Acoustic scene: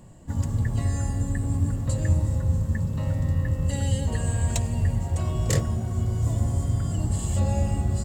car